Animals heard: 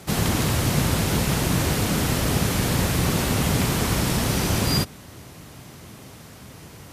Black-throated Green Warbler